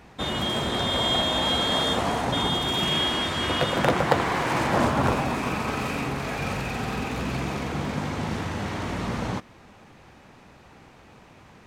Loud city ambient 01
ambience, Budapest, car, cars, city, field-recording, horn, noise, street, traffic